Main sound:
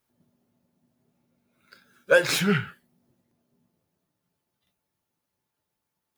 sneeze